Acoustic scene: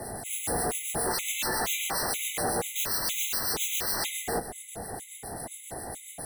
elevator